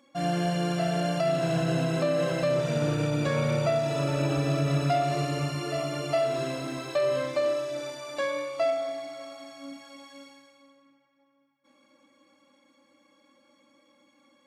Sytrus with harmony
keyboard, chord